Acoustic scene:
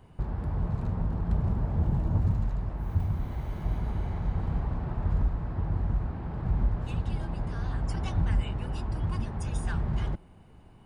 car